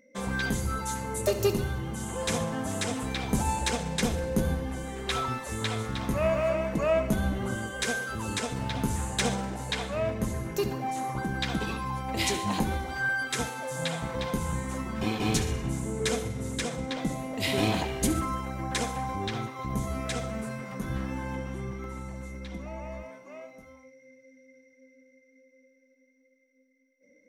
a new gospel
It's like some people getting in a religious state of mind. or something like that...
Made with Roland V-drums and microKorg, recorded with WavePad.